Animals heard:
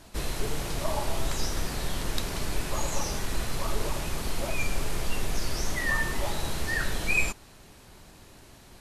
Yellow-backed Oriole